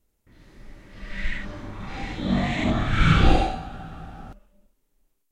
Evil Happy Thoughts
This is a joke. Each phrase was recorded on my Logitech USB mic, and I used Audacity to lower each one about 5 steps, gverb it, and reverse each one. There are three tracks here. The one in the center is me saying, "Clean your room." The one on the left is, "Always be respectful to your elders." The one on the right is, "Peace and love will always be the way." But after you do all that stuff to 'em, they sound nice and eeeeeeeeeviiiiilllll. Heheheheeeeee!